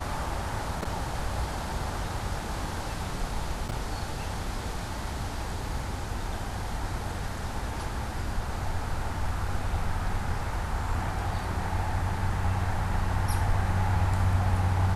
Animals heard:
unidentified bird